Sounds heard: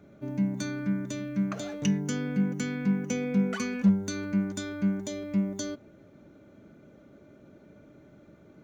acoustic guitar, guitar, plucked string instrument, musical instrument, music